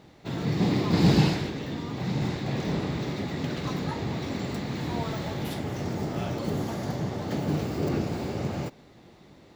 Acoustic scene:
subway